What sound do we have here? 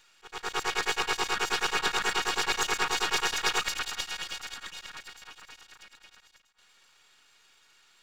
A bionic man-like effect
Created in QTractor with Calf organ and C* Scape stereo delay.
Processed in Audacity to speed up velocity, added a tremolo inverse sawtooth effect, and tremolo sawtooth effect to increase ducking at a frequency, and added fade in and out.
This is probably closer to the original.
slowmotion, slow, bionic, jump, motion, air